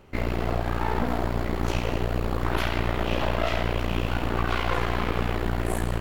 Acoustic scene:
subway station